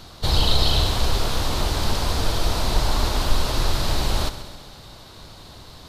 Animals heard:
Mourning Warbler